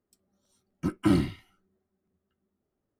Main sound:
throat clearing